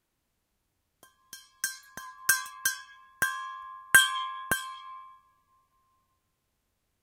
Stainless Steel Bottle with Water Percussion Improv
I'm percussively hitting and swinging my "klean kanteen" stainless steel waterbottle, filled with a little bit of water.
"27 oz 800ml 18/8 stainless"
Wikipedia on 18/8 stainless:
"SAE 304 stainless steel, also known as A2 stainless steel (not the same as A2 tool steel) or 18/8 stainless steel, European norm 1.4301, is the most common stainless steel. The steel contains both chromium (usually 18%) and nickel (usually 8%) metals as the main non-iron constituents.[1] It is an austenite steel. It is not very electrically or thermally conductive and is non-magnetic. It has a higher corrosion resistance than regular steel and is widely used because of the ease in which it is formed into various shapes. It contains 17.5–20% chromium, 8–11% nickel, and less than 0.08% carbon, 2% manganese, 1% silicon, 0.045% phosphorus, and 0.03% sulfur.[2]"